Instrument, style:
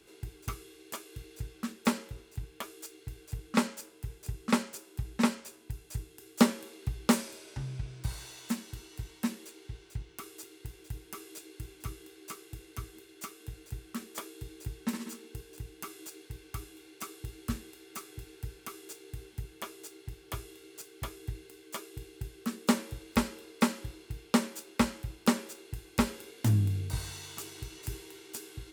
drum kit, latin